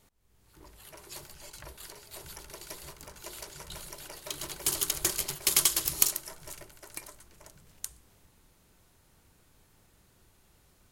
Super 8 mm manual crank film
Sound recording of a real super8 mm projector starting, turning it manually
8mm, cinema, crank, film, hand, manual, movie, project, projecting, reel, rhythm, s8, silent-film, super8, vintage